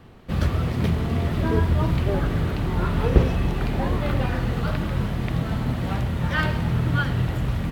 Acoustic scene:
residential area